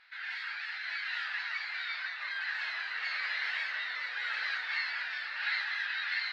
Seagulls circling overhead
I walk towards an area where hundreds of seagulls fly in a giant circle. The seagulls are directly overhead in the middle of the recording.